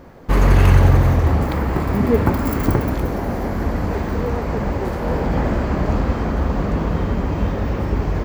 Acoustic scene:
street